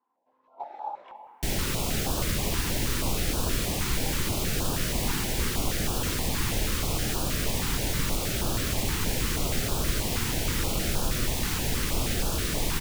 A Dictaphone placed right next to a ticking clock with some mild room sounds in the background